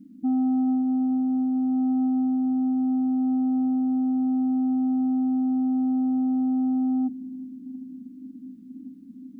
258Hz Solfeggio Frequency - Pure Sine Wave
May be someone will find it useful as part of their creative work :)
solfeggio, gregorian, tibet, yogic, ring-tone, tibetan, aum, tone, Pythagoras, hz, spin, chant, frequency, 3d, om, buddhist